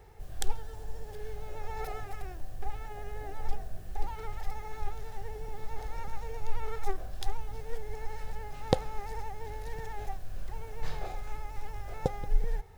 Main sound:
mosquito